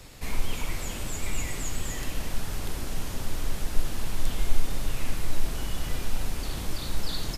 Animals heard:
Black-and-white Warbler, Ovenbird, Rose-breasted Grosbeak, Veery, Wood Thrush